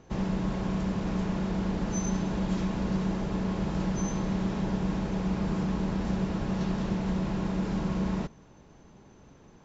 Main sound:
pump